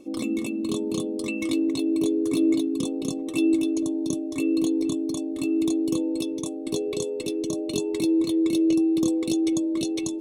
Playing randomly on African primitive instrument
home, office